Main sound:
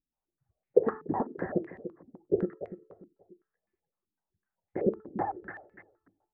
cough